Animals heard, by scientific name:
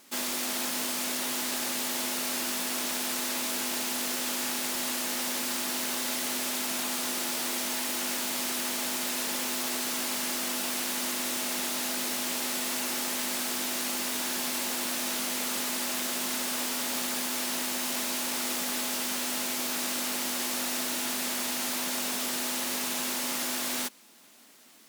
Chorthippus mollis